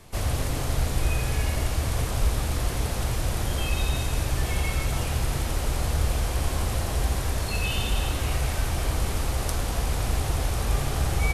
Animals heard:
Wood Thrush